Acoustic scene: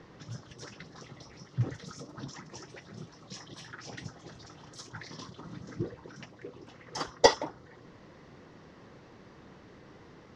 kitchen